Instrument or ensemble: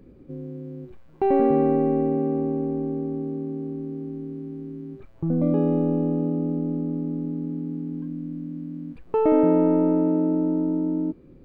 electric guitar